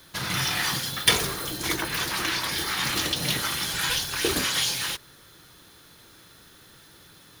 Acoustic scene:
kitchen